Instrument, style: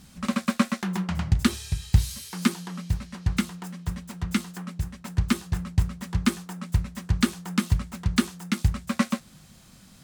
drum kit, rock